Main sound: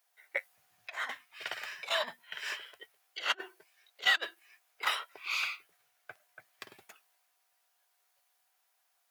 cough